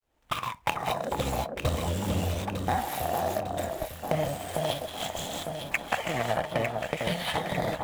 A creepy zombie voice for all your post apocalyptic creations!
Also sounds a bit like Gollum at times ;)
recorded with a Røde NTG-1 mic and a Tascam DR40